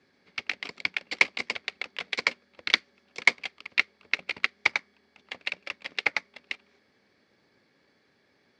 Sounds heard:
computer keyboard, typing, domestic sounds and home sounds